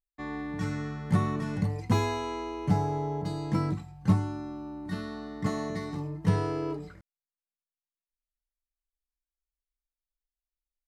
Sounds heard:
acoustic guitar, strum, guitar, plucked string instrument, musical instrument, music